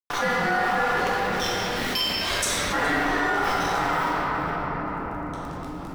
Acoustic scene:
bus